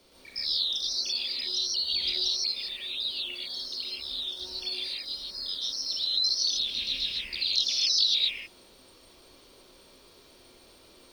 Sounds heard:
bird vocalization and bird call and bird song, bird, wild animals, animal